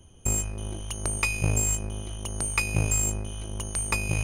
9oBpM FLoWErS Evil Creams - 4
A strange distorted loop with toy piano sounds. Loopable @90bpm.